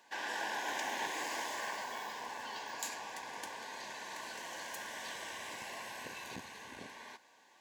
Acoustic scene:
street